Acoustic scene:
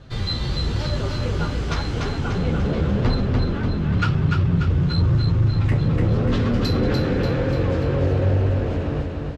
bus